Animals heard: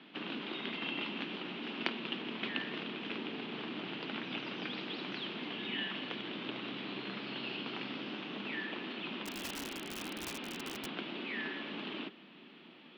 Black-throated Blue Warbler, Chestnut-sided Warbler, Veery, Wood Thrush